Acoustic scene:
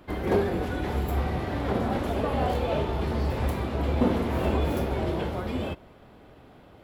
crowded indoor